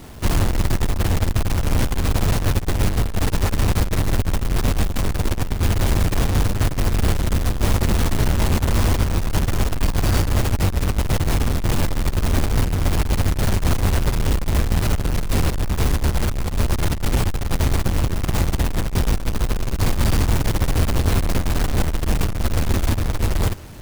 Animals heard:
Black-throated Green Warbler